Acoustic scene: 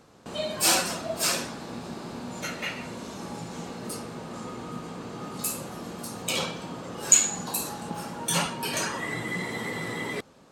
cafe